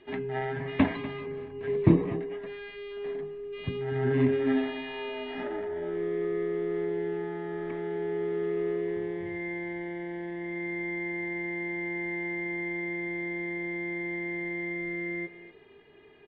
Recording of prepared guitar solo, pretty lo-fi.